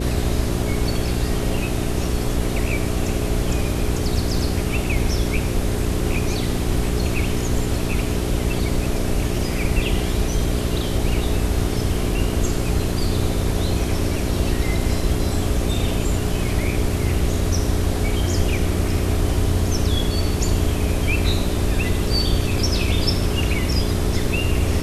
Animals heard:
Gray Catbird, Song Sparrow